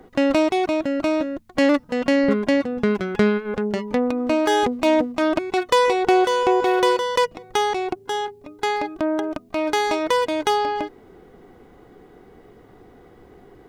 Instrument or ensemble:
acoustic guitar